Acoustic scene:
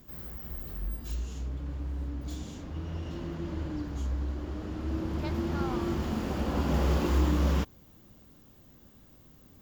street